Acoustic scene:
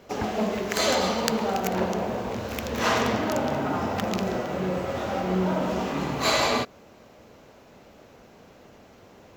crowded indoor